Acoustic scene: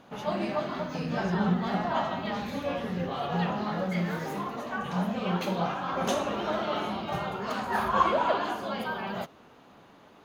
crowded indoor